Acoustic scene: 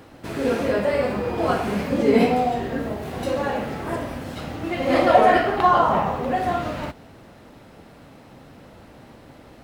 restaurant